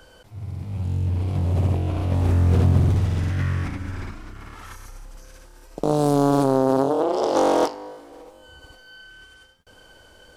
Simulated ambient alien sound created by processing field recordings in various software.